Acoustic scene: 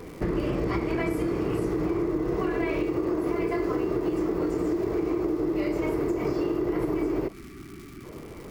subway